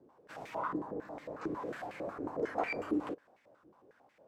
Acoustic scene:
elevator